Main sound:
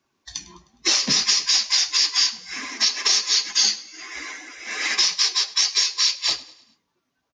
sniff